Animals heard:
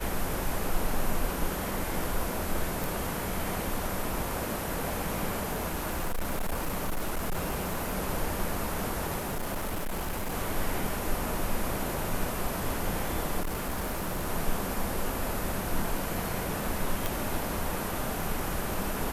Clark's Nutcracker, unidentified bird